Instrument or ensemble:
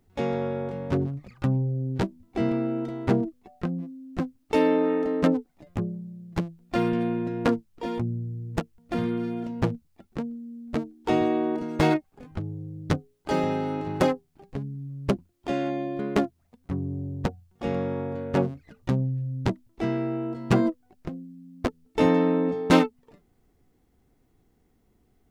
acoustic guitar